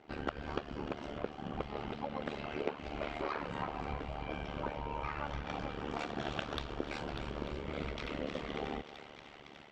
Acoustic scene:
park